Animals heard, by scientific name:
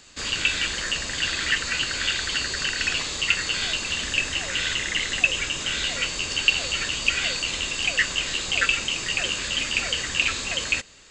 Boana bischoffi, Elachistocleis bicolor, Physalaemus cuvieri, Sphaenorhynchus surdus